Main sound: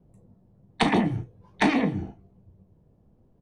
throat clearing